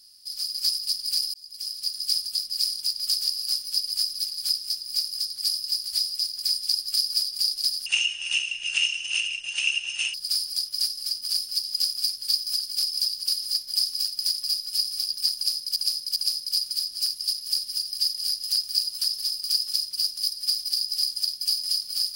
Stereo (large diaphragm condenser (SCM900) and dynamic (SM58) with slight phase adjustment. 122 bpm with tempo embedded with file from Presonus Studio One.